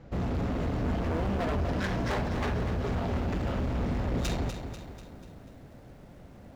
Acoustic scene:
restaurant